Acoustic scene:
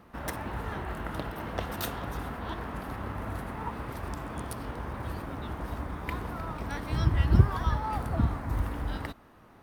residential area